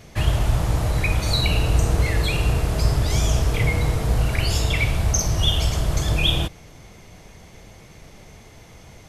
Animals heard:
Gray Catbird